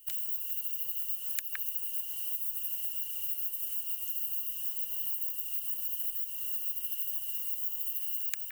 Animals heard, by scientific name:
Tessellana tessellata